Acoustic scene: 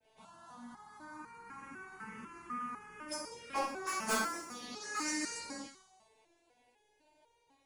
restroom